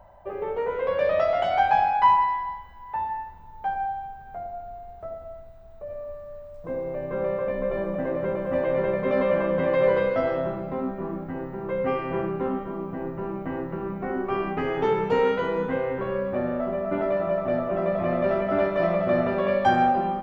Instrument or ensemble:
solo piano